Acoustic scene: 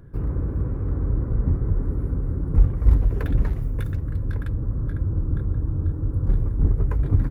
car